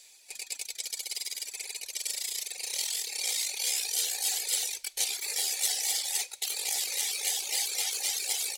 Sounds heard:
ratchet and pawl, mechanisms